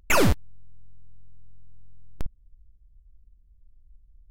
Louder pewing sound
Created using BFXR.
robot, decimated, arcade, 8-bit, machine, chip, game, computer, video-game, chippy, lo-fi, noise, retro